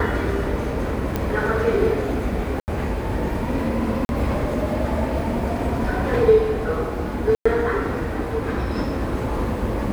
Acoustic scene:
subway station